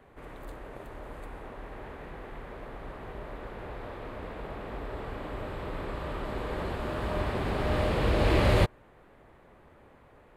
Binaural Train Passing By
Field recording of an electric train passing by. Recorded fairly close, wide dynamic range. I had to reduce the input gain during the middle section of the recording to avoid overloading the ADC.
I think this a fairly good example of the spatial image binaural recording can provide.
Gear: Sharp Minidisc, Soundman OKM binaural microphones.
binaural, field-recording, railway, train